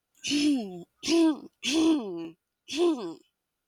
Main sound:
throat clearing